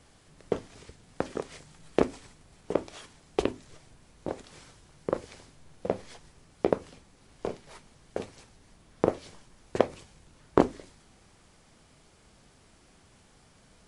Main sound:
footsteps